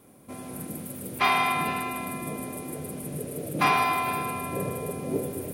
EXT Siguenza, Spain NIGHT: Mountain sounds, Cathedral Church bells, crickets, birds, distant airplane, minor vehicle sounds
This is a recording on the hilltop across from the historical town of Siquenza, Spain at 9:00pm in September 2019. The recording contains nature sounds, crickets, light airplane noise and some minor industrial noise from the town.
This is the longer recording that various other clips were made from.
Recorded with Shure MV88 in Mid-side, converted to stereo.
travel, outside, background-sound, church, bells, background, cathedral, night, atmos, atmospheric, atmo, nature, Siguenza, ambiance, field-recording, Spain, crickets, mountain, atmosphere, ambience, soundscape, ambient